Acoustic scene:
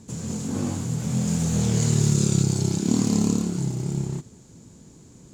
residential area